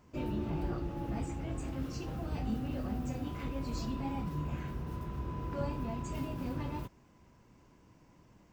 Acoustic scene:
subway